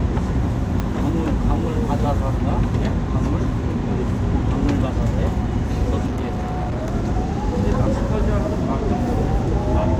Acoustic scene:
subway